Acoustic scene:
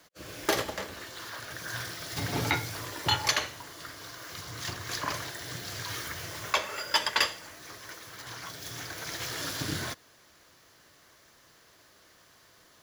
kitchen